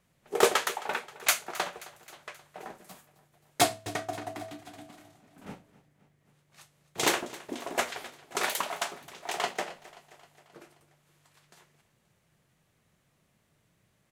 CRUSHING PLASTIC BOTTLES
Plastic bottles being crushed underfoot and placed in recyling bin
crackle, crunch, rustle